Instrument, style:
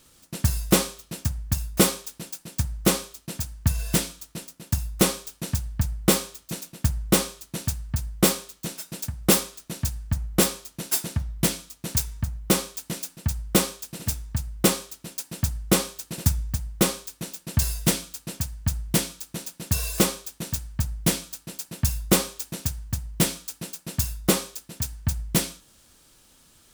drum kit, funk